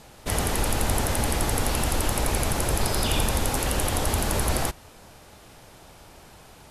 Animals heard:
Red-eyed Vireo